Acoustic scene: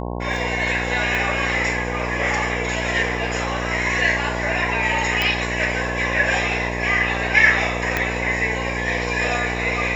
crowded indoor